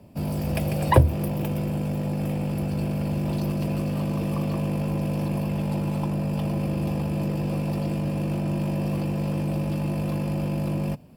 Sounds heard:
coffee machine, running water